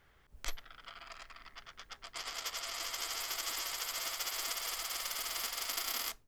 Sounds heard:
coin (dropping), domestic sounds and home sounds